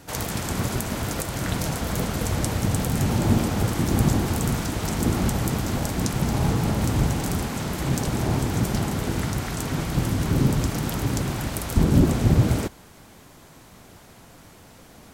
Thunderstorm, rain and constant rumble. The sound of rain hitting the pavement. A sudden dramatic increase in rain. Recorded at Kalundborg in Denmark, August 2008, with Zoom H2 built-in microphones set to rear angle.